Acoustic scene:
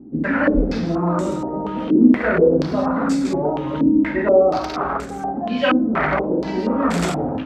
cafe